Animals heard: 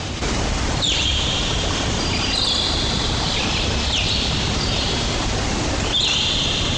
Blue-headed Vireo, Ovenbird